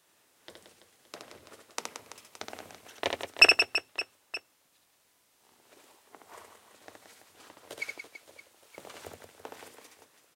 Squeaky trainers on a wooden floor
SofT Hear the Quality